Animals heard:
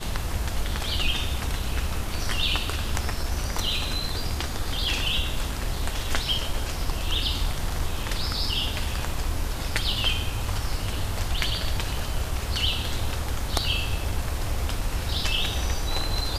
Black-throated Green Warbler, Red-eyed Vireo